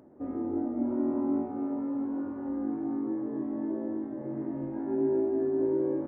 Alien ambience
Very alienating sound I created by heavily processing pink noise.